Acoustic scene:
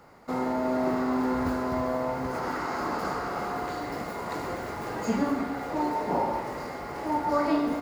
subway station